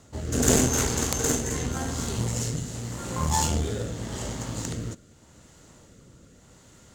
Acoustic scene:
cafe